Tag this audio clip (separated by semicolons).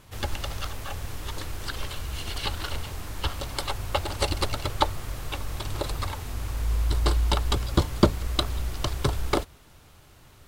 bird; knocking; starling